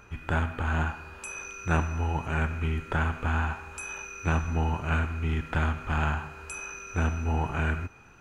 bell-short
Me chanting Namo Amitabha with bell between chants.